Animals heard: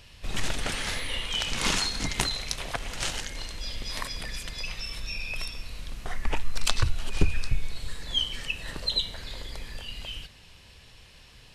Apapane, Iiwi